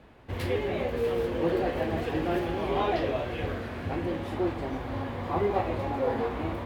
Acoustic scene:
cafe